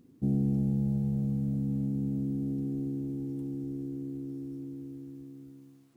a multisample pack of piano strings played with a finger
piano, fingered, strings, multi